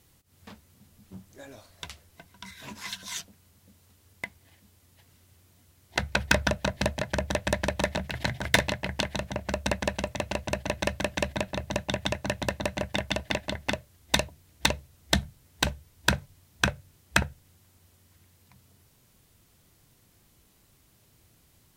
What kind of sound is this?
Fr : Un couteau sur une planche de bois
En : A knife on wood.
Couteau, cuisine, kitchen, knife, wood